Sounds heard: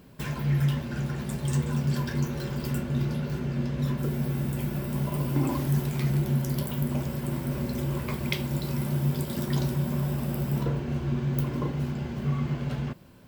running water, toilet flushing